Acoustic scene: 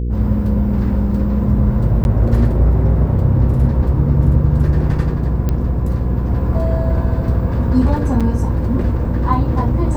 bus